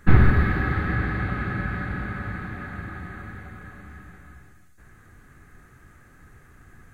Epic Logo Intro part 1: Impact and Gas
Made for this request in Audacity. .aup available here.
Something moves fast and then explodes and a voice gas sound remains.
Part of what can be seen in:
audacity, breaking, destruction, device, effect, epic, float, gas, haunted, horror, intro, logo, mixed, scary, showdown